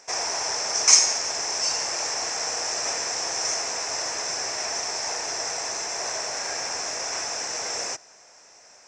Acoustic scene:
street